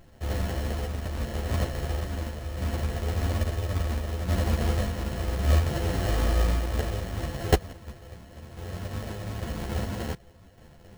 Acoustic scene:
street